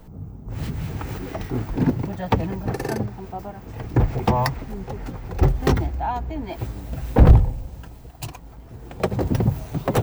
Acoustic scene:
car